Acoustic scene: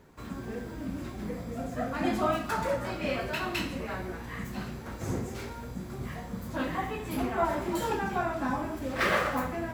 cafe